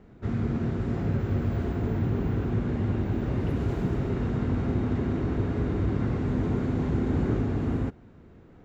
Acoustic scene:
subway